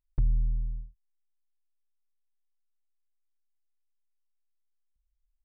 - ALIEN KIT MODBD E 1
Here is my first drum kit pack with some alien/otherworldly bass drums. More sounds coming! Can use the samples wherever you like as long as I am credited!
Simply Sonic Studios
samples, synth, electronica, drum, modular